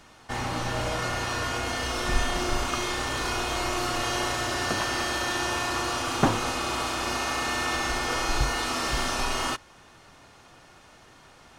paper cutter machine newspaper hydraulic or air pressure mechanical 4 cuts